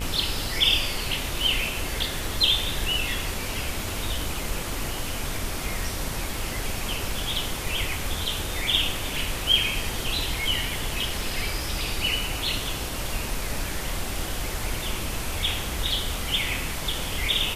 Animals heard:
American Robin